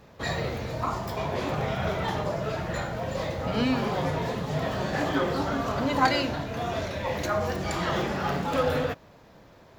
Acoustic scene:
restaurant